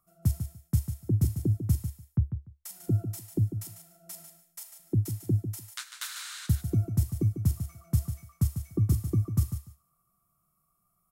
Simple "minimal" techno song. Drums, effects and a minimal amount synth. no real bassline.